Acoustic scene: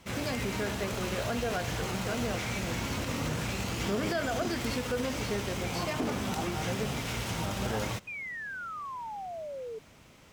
restaurant